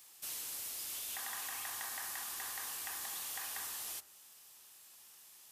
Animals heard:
Red-eyed Vireo, Yellow-bellied Sapsucker